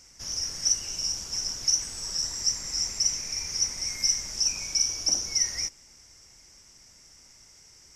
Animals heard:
Buff-breasted Wren, Hauxwell's Thrush, Plumbeous Antbird